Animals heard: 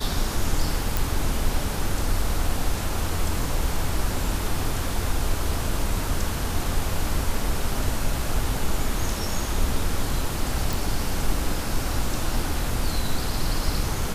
Black-throated Blue Warbler, Brown Creeper, Northern Parula, Ovenbird